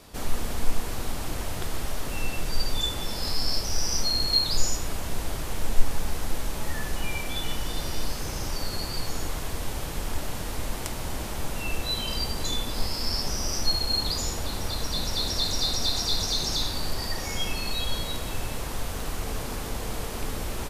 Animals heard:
Black-throated Green Warbler, Hermit Thrush, Ovenbird